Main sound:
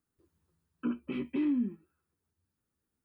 throat clearing